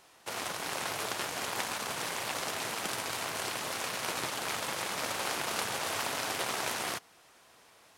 Trapped in the tent during some inclement weather. Lots of changes in rain intensity / drop size.
water, rain, weather, camping, storm